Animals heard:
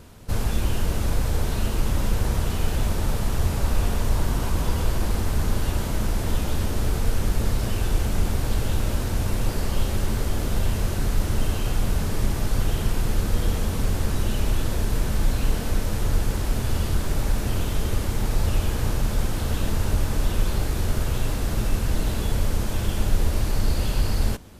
Pine Warbler, Red-eyed Vireo